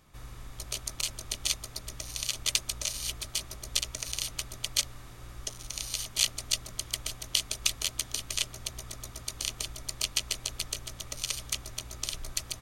MTrk Internal Hard Drive Defrag Clicks Clanks 1 FSP4824
There are three of these files. I used the Microtrack to record them. I put the mic on an extension and stuffed it inside of an already noisy drive and ran a defrag. These files are samples of the different types of noise that I got. Basically it's a close perspective on a working/struggling hard drive.
clanks, clicks, computer, defrag, drive, hard, internal